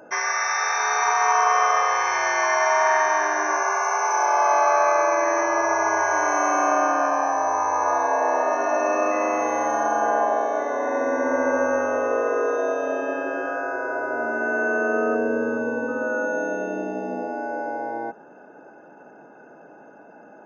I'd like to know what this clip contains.
scream conv plst spear1
high, chimes, processed, ligeti, pitched, fx